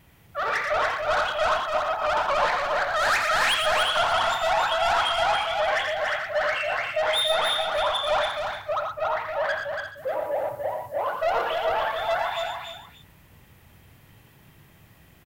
Squeaking Guinea Pigs
Squeaking sounds of guinea pigs
guinea, pig, pigs, sound, squeak, squeaking, squeal, squealing